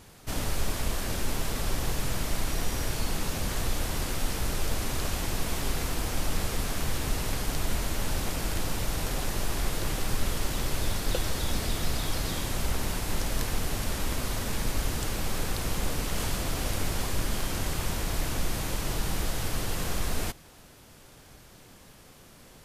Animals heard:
Black-throated Green Warbler, Ovenbird